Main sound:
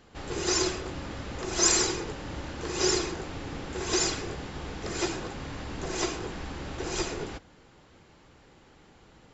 slide rail